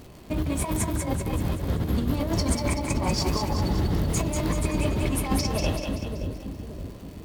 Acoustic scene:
subway